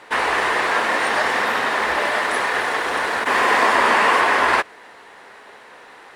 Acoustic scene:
street